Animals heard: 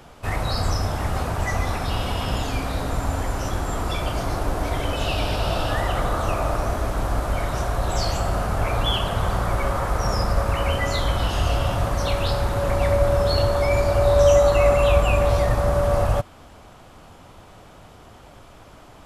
Baltimore Oriole, Gray Catbird, Red-winged Blackbird